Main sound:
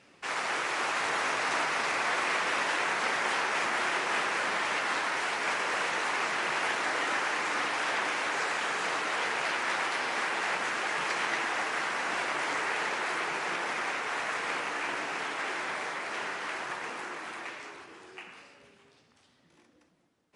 clapping